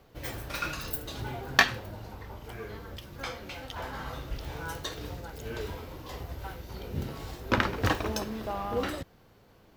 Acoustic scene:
restaurant